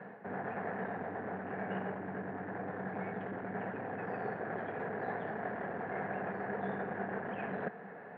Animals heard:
Common Grackle